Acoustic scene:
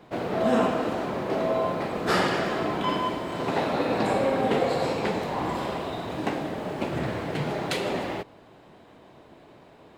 subway station